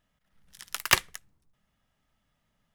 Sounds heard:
crack, wood